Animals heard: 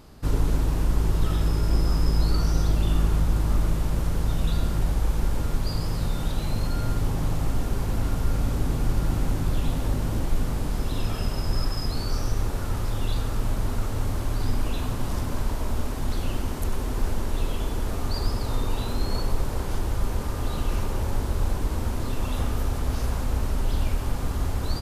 Black-throated Green Warbler, Eastern Wood pewee, Red-eyed Vireo